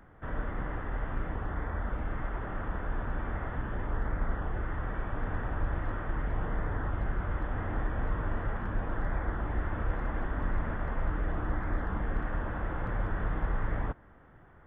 spaceship fly over
The possible sounds of a massive ship hovering from above
alien, ambience, sci-fi, spaceship, drone, space, deep, atmosphere